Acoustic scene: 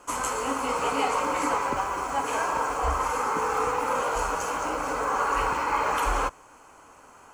subway station